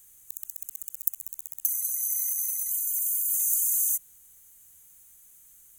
Ratón inalámbrico
field-recording, electromagnetic